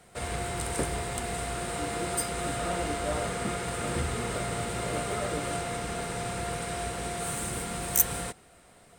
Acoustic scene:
subway